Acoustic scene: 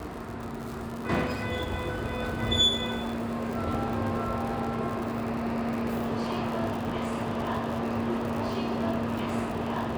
subway station